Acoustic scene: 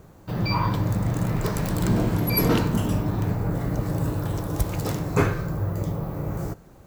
elevator